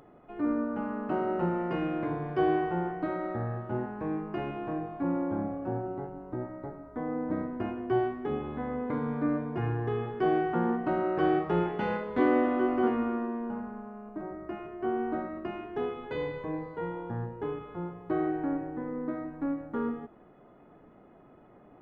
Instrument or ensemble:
solo piano